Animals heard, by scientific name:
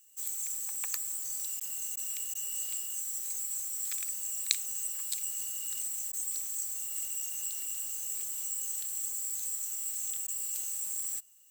Oecanthus allardi